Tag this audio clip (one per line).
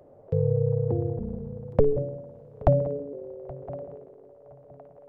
bass
bleeps
dub
experimental
pad
reaktor
sounddesign
space